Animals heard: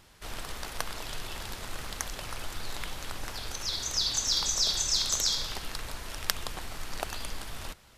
Eastern Wood pewee, Ovenbird, Red-eyed Vireo